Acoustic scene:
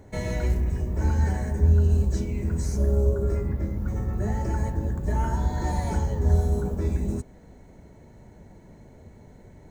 car